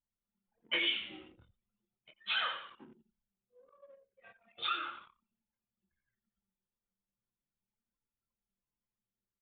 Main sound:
sneeze